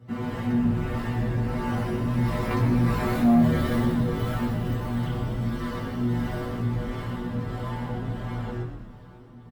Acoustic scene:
residential area